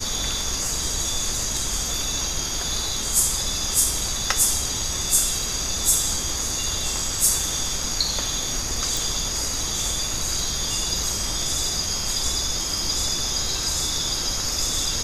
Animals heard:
Amazonian Pygmy-Owl